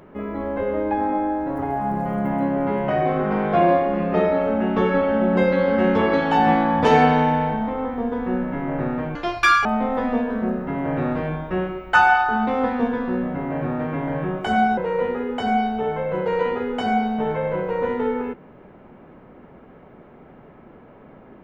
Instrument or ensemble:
solo piano